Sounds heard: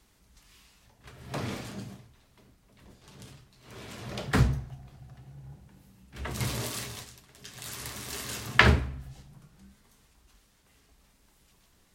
wardrobe drawer open close